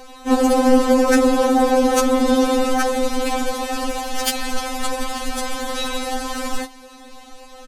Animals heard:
American Robin